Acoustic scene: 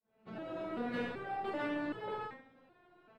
restaurant